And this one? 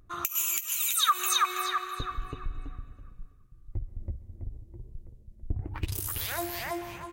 This file was created using Reason 3.0. A Combinator patch was created based off of a Subtractor routed through a Malstrom, Unison and RV7000 (used as an Echo), then split with varying amounts passing through another RV7000 (used as a Hall Reverb) and a Phaser. Modulation is performed using the Malstrom LFOs and two Matrix sequencers. The mixdown was then compressed in CoolEdit Pro.